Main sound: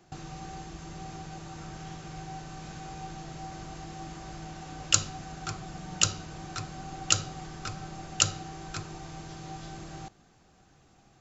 valve